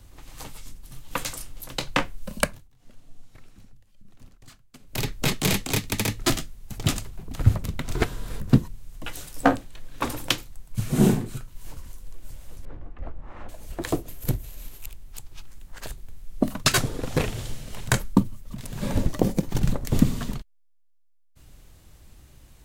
Going through a domestic drawer
Going through the contents of a domestic drawer.